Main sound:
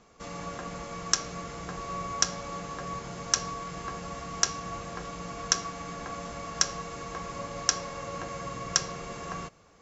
valve